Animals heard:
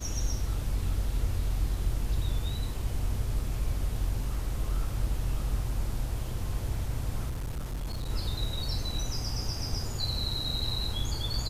American Crow, Eastern Wood pewee, Winter Wren